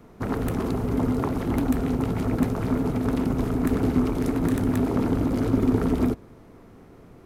sound of an electric kettle boiling water. including the clicks of switching on and it automatically switching off.
recorded with a Roland R-05